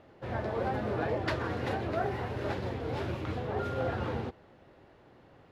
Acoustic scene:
crowded indoor